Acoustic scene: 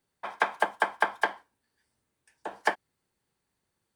kitchen